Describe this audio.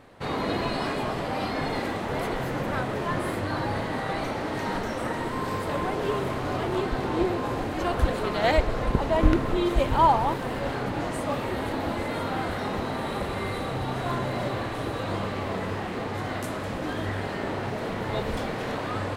ambience - people busy shopping mall
Ambience inside a busy shopping mall.
Town, Shopping, Mall, Ambience